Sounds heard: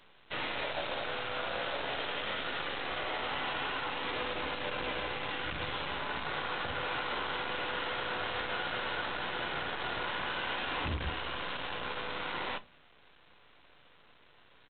vacuum cleaner, window open close